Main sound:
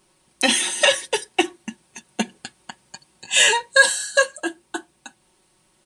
laughter